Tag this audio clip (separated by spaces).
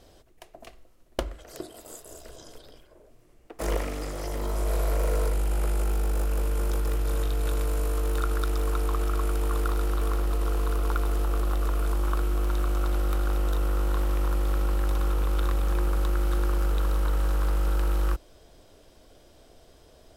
brew coffee percolateur